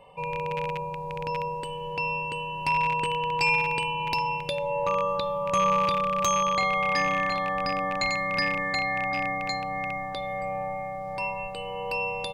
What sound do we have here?
shanti-windchimes
I was wondering how the zoom H2 will record wind-chimes (one of the most beautiful I know) called - "shanti". One day - actually it was the middle of night - I had enough time to check it. The sound is unprocessed, on the beginning has some background interference, but it is long enough to use it.